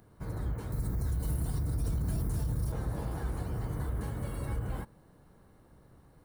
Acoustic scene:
car